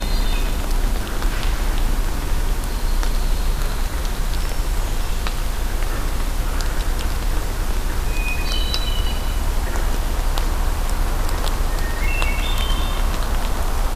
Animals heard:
Hermit Thrush, Red-winged Blackbird